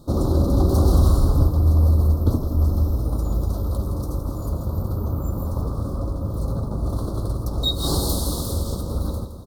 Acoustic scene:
bus